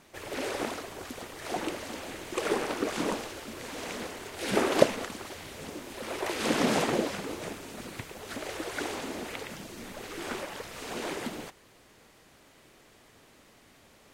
Recorded one wonderful morning at the shores of Lake Issyk Kul, Kyrgyzstan. Three hours from its capital Bishkek,
the lake with its little bit salty water and the mountainous landscape is a wonderful place to rest and relax.
Recorded with Sony RH910 Hi-MD recorder and Sony ECM MS907 Stereo Microphone at 120°.
issyk-kul, kyrgyzstan, lake, waves, yssyk-kol